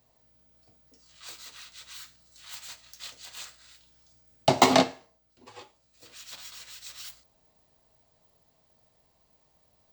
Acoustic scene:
kitchen